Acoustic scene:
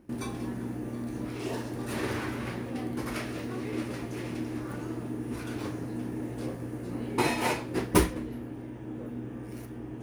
cafe